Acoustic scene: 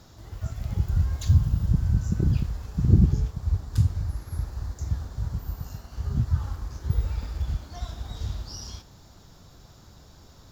park